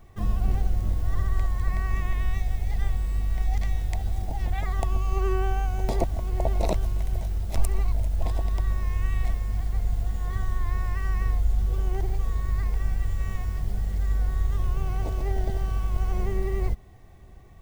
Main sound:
mosquito